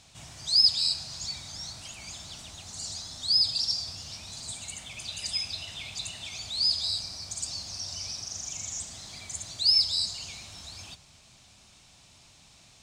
SpringBirdsNearForestCreekApril10th2013
Midwestern forests can be quite noisy during the early spring when the various neo-tropical migrants invade the woods to get fat of insects and to raise a family.
In this recording, made on the bank of a small creek situated in a ravine, you will hear various birds including, Northern Parula, Louisiana Waterthrush, an Eastern Phoebe, a Carolina Wren and an American Robin.
Recording made with my Handy Zoom H4N recorder propped up about 3 feet from the forest floor on a tripod and using the unit's internal, stereo microphones.
Enjoy
birds, field-recording, forest, louisiana-waterthrush, phoebe, robin, spring, wren